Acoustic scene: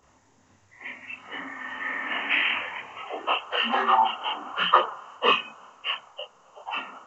elevator